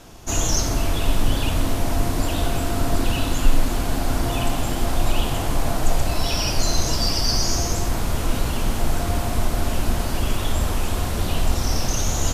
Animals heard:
Black-throated Blue Warbler, Black-throated Green Warbler, Northern Parula, Red-eyed Vireo